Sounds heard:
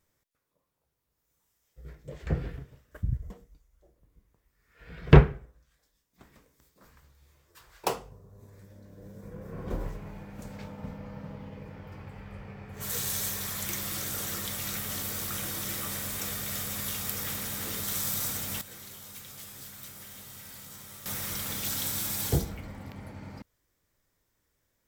footsteps, light switch, running water, wardrobe drawer open close